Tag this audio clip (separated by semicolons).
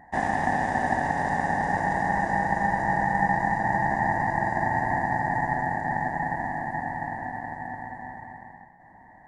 anxious; creepy; drama; ghost; haunted; horror; nightmare; scary; spooky; suspense; terrifying; terror; weird